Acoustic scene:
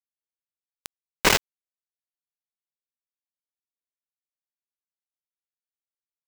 car